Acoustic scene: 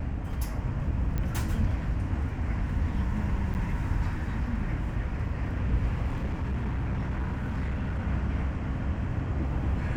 bus